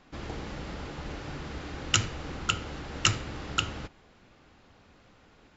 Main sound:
valve